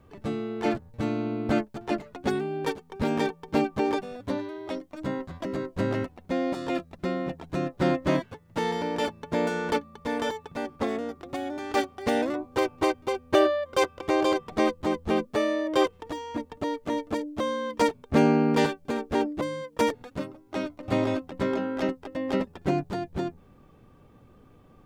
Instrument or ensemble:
acoustic guitar